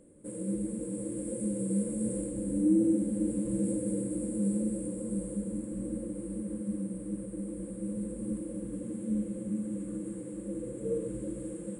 Winter Wind Mash-Up slow
gust, nature, weather, windy